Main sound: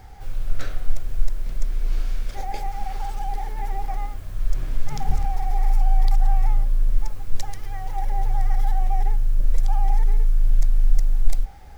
mosquito